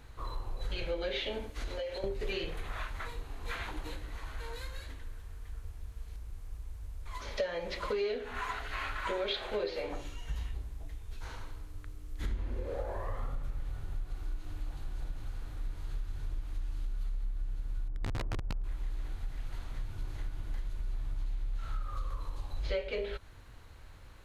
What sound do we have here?
The sound of a Lift/elevator recorded in the National Museum of Scotland, Edinburgh.
Recorded on a Sharp Mini disc recorder and an Audio Technica ART25 Stereo Mic
elevator, lift, museum, scotland